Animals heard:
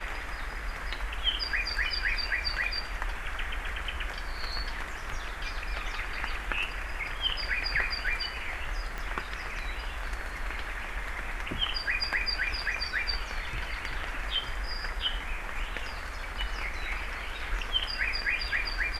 Apapane, Hawaii Elepaio, Red-billed Leiothrix, Warbling White-eye